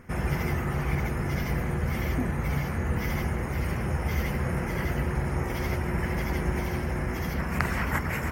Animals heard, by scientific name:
Pterophylla camellifolia